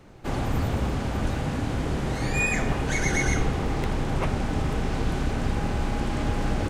Street Ambience Mexico
Recorded with a pair of condenser CAD -overhead- microphones, connected to a US-144 tascam interface, holded in a backpack.
Reforma av. is one of the most important and beautiful avenues in Mexico city.
Ambience, Ambiente, avenida-reforma, ciudad-de-mexico, field-recording, reforma-avenue